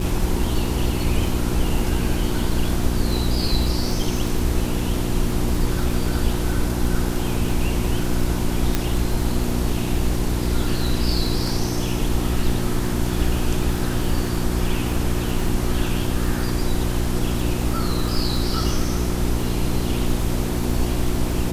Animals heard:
American Crow, Black-throated Blue Warbler, Red-eyed Vireo